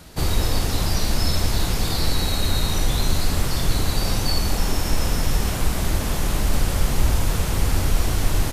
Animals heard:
Black-throated Green Warbler, Ovenbird, Winter Wren